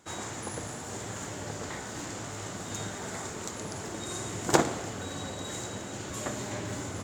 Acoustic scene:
subway station